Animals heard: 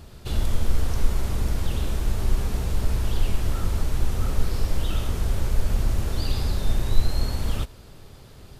Eastern Wood pewee, Red-eyed Vireo